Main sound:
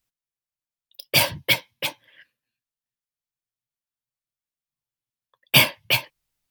cough